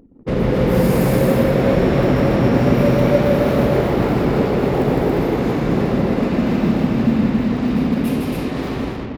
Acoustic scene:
subway station